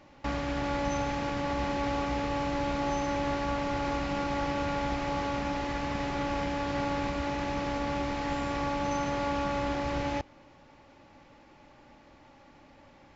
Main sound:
fan